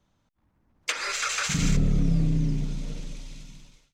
Car Engine Starting
Noise starting the car engine.
2 microphones: 1) on the hood 2) on the deafener
Both tracks are mixed.
Recording by Sennheiser ME80 & Oktava MD-380